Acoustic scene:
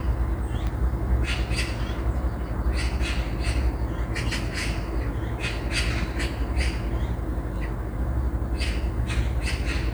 park